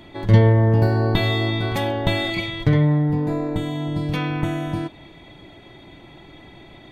This is easey acoustic composition, plaed by arpeggio